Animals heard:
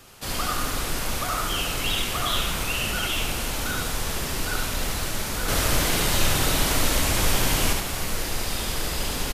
American Crow, Pine Warbler, Scarlet Tanager